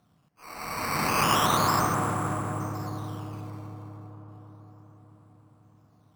A windy transition created by using FM synthesis. Recorded with Sony Sound Forge Audio 10.
abstract, digital, effect, electric, freaky, future, fx, noise, sci-fi, sfx, sounddesign, soundeffect, strange, suspense, transition